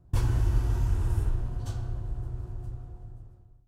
Sound of switching off the furnace.